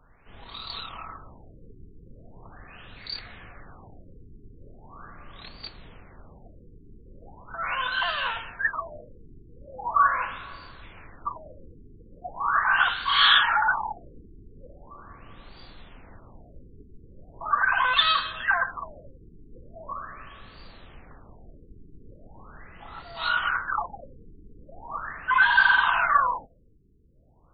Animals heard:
Black-faced Antthrush, Buff-breasted Wren, Mealy Parrot